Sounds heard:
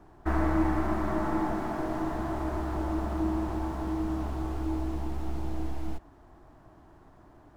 gong, percussion, musical instrument, music